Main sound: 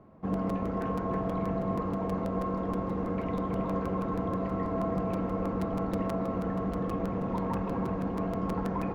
pump